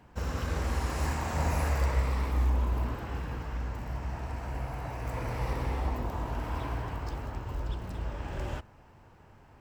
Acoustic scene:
street